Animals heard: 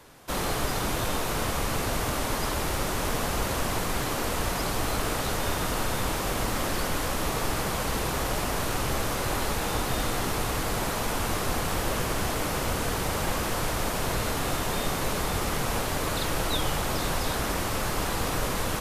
Dusky Flycatcher, Fox Sparrow, Mountain Chickadee